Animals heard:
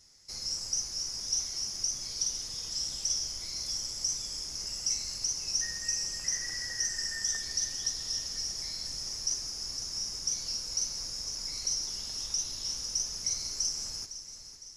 Black-capped Becard, Black-faced Antthrush, Dusky-capped Greenlet, Long-winged Antwren, unidentified bird